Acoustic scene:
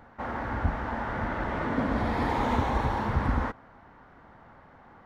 street